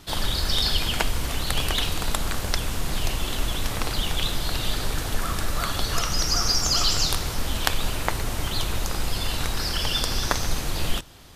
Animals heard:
American Crow, Black-throated Blue Warbler, Chestnut-sided Warbler, Mourning Warbler, Red-eyed Vireo